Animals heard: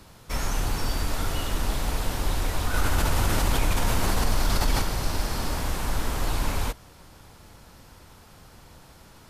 American Crow, Brown Creeper, Chipping Sparrow